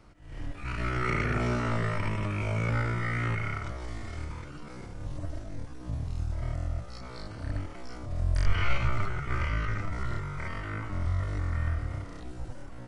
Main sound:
dog bark